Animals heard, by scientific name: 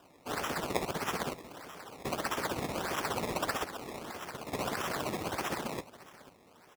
Tettigonia cantans